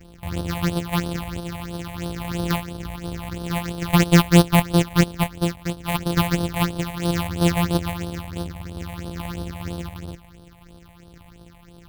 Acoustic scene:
crowded indoor